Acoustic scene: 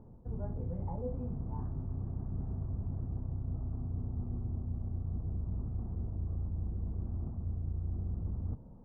bus